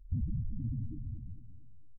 Standard explosion with a phaser
explosion, noise, phaser, white